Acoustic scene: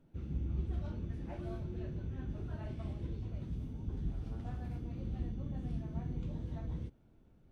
subway